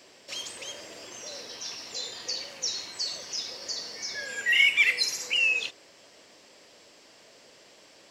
Soundscape Featuring Blackbird
A blackbird recorded at Phyllis Currie Nature Reserve in Essex, UK. There are many birds in the background, including chiffchaff, wren, Indian peafowl (peacock), woodpigeon, blackcap, with pheasant and magpie making brief appearances.
Recorded with Sennheiser K6/ME66 attached to a Zoom H5. No noise reduction. The only editing was to cut aircraft noise. This was done with Audacity.
nature, birds, blackbird, ambient, birdsong, soundscape, field-recording